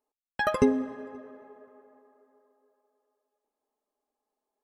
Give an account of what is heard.
Generic unspecific arftificial sound effect that can be used in games to indicate some action was sucessfully fulfilled
effect, game, jingle, sucessful